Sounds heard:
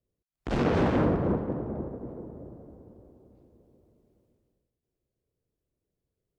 explosion